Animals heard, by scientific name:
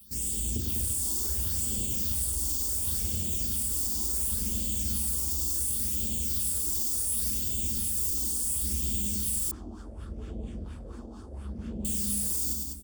Cicadatra atra